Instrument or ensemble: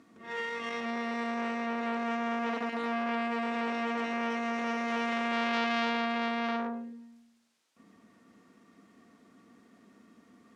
cello